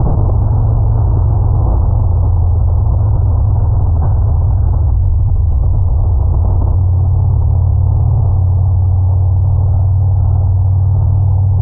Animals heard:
American Crow